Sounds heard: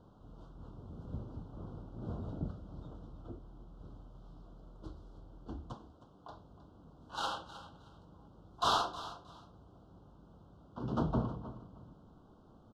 door open close, footsteps